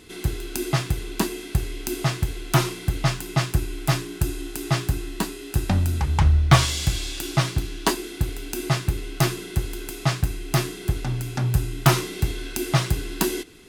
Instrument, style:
drum kit, latin